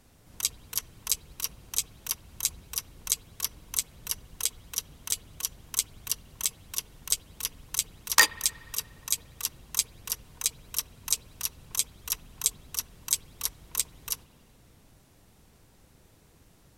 wuc ticking vry close rec w bell trigger at 36s
Very close recording of the ticking mechanism of wind-up clock. Clock attempts to trigger the bells to mark the hour at about 36s. The system is broken, but with the additional bell sounds I uploaded, you can recreate it as you wish. Also possible to just edit out the trigger and loop the ticking.
click, clicking, clock, close-up, tick, ticking, wind-up, wind-up-clock